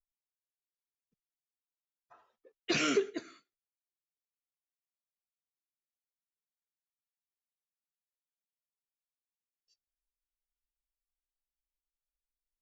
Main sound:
cough